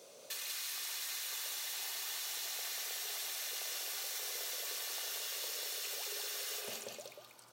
You are welcome to use this sound any way you wish.
Sink water running. water faucet running in the bathroom.